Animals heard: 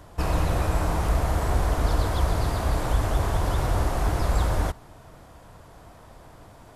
American Goldfinch